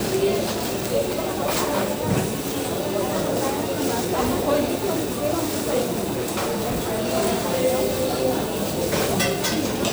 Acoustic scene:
crowded indoor